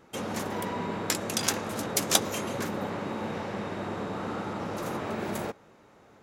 Ticket vending machine
Buying a subway ticket in a vending machine, in the background... sounds of ambiences station, people pass, cross, speak etc...
machine-tickets, mechanism, underground-sound